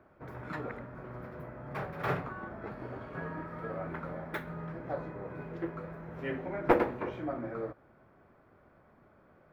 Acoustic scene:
cafe